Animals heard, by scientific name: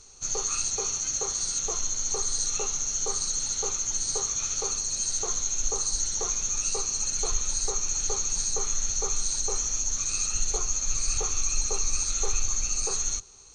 Boana albomarginata, Boana faber